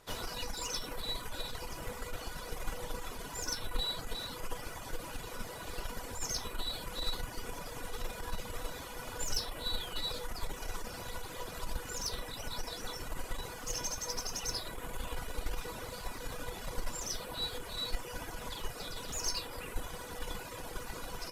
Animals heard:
MacGillivray's Warbler, Mountain Chickadee, Mountain Quail